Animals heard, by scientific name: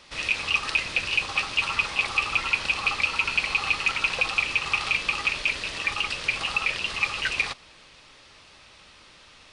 Boana prasina, Elachistocleis bicolor, Sphaenorhynchus surdus